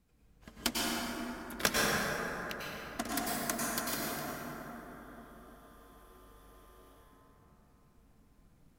Tape Deck Startup
24, analog, analogue, bit, kassette, machine, mix, Sound-Effect, startup, stereo, tape, wave